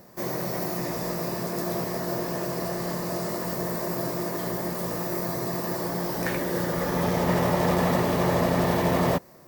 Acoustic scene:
kitchen